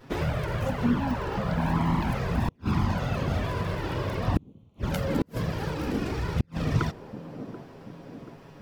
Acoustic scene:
street